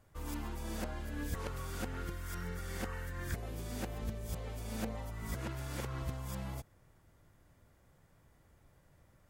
120bpm loop reversed
Extract from my old and unused record, then reversed and bars rearranged to match original position. Bass, drums, synth.
120 bpm, 4 bars, loops almost perfectly.
120bpm, loop